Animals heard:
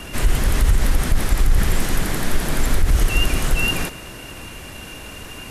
Tufted Titmouse